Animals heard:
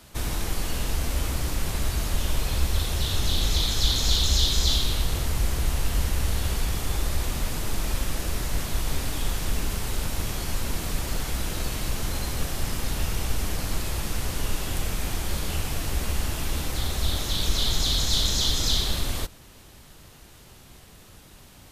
Eastern Wood pewee, Ovenbird